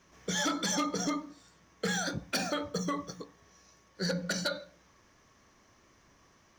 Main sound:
cough